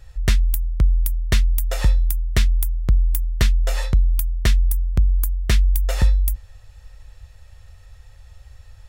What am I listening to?
Minimal Techno Basic Beat
Simple "minimal" beat. 808 kicks, piercing high hi-hats, and open hi-hats.
808, hi-hats, kick, minimal-techno, open, techno